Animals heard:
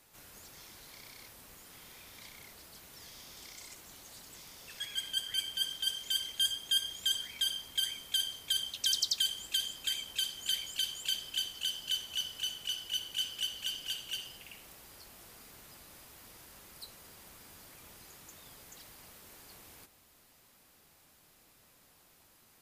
Mariqua Sunbird, Nubian Woodpecker